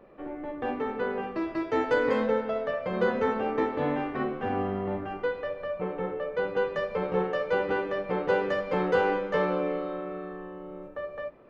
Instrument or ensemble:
solo piano